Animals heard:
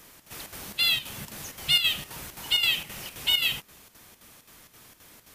Red-fronted Barbet